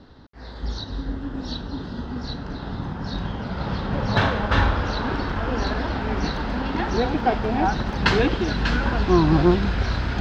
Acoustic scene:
residential area